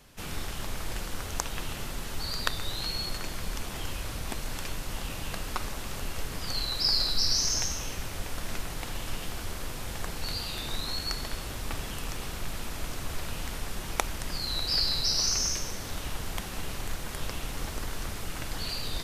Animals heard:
Black-throated Blue Warbler, Eastern Wood pewee, Red-eyed Vireo